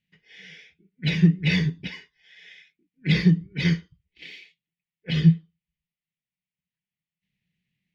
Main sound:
cough